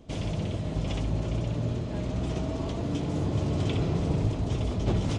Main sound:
bus